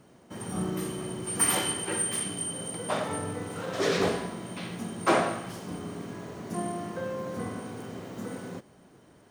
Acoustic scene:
cafe